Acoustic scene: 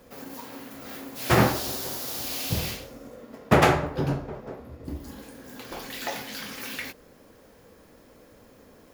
restroom